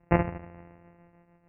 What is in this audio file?
tom med
a percussion sample from a recording session using Will Vinton's studio drum set.
mid, percussion, studio, tom